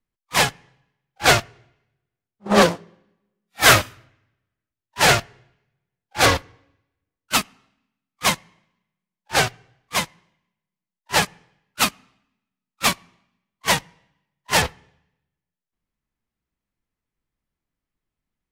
Bullet passbys
Bullets whizzing by.
Pitched and time shifted layers of cars passing. All then dumped into a sampler and run through multiple, randomized LFOs which subtly varied the pitch, time, and saturation on each playback.
It's pretty easy to build up a nice catalog of unique bullet whizzes this way versus cutting each by hand.
whiz-by, whooshes, gun, firearm, pass-by, Bullet, ricochet, whizzes, whiz, Whoosh